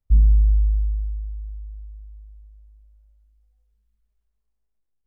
NATIVE DRUM DOUBLE STRIKE 01
This sample pack contains 9 short samples of a native north American hand drum of the kind used in a pow-wow gathering. There are four double strikes and five quadruple strikes. Source was captured with a Josephson C617 through NPNG preamp and Frontier Design Group converters into Pro Tools. Final edit in Cool Edit Pro.